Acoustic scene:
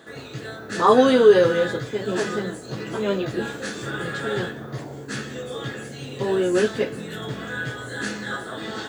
cafe